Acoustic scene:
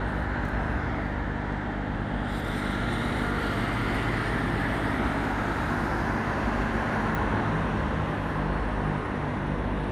street